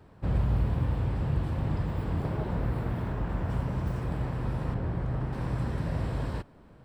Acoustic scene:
residential area